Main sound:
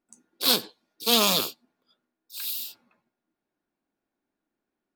sniff